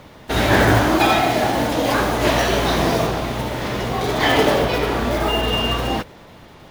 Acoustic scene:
restaurant